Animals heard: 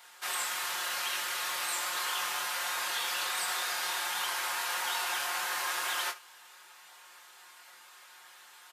Ovenbird, Red-eyed Vireo